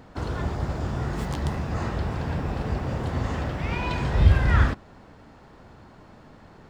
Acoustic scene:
residential area